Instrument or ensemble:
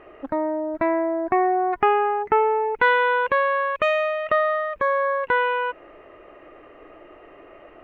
electric guitar